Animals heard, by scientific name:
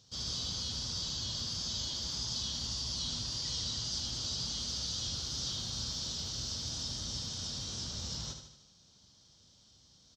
Neotibicen pruinosus